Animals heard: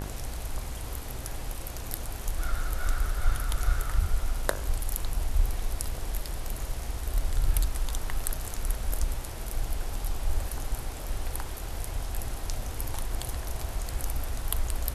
American Crow